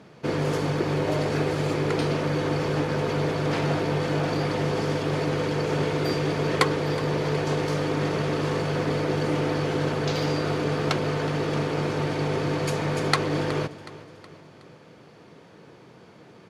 tcr Mysounds CHFR Maxime-Evan
France, Soundscapes